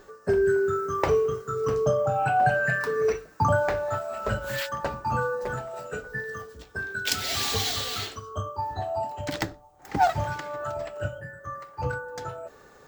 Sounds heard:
footsteps, phone ringing, window open close